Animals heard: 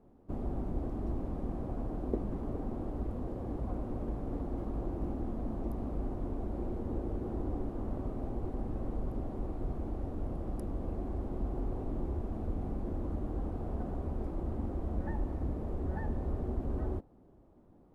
Canada Goose